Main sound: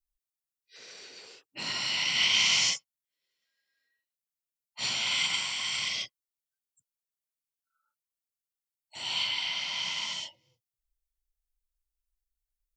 sigh